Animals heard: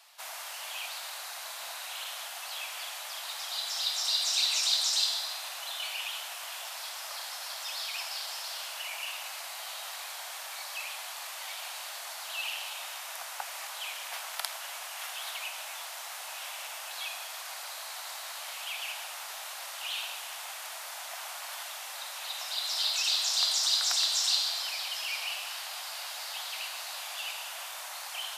Ovenbird, Red-eyed Vireo